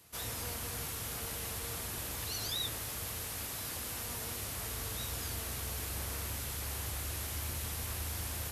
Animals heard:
Hawaii Amakihi